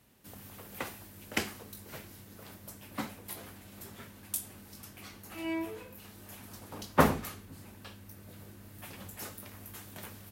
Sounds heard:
door open close, footsteps